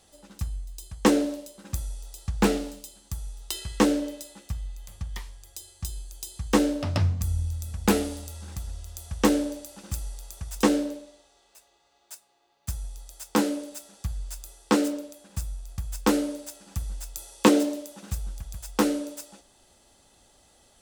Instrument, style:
drum kit, rock